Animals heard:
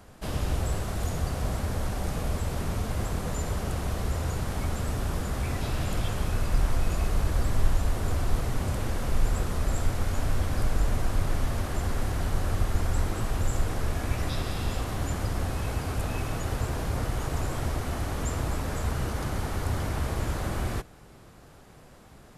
Black-capped Chickadee, Tufted Titmouse